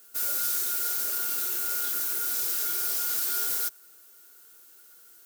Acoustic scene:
restroom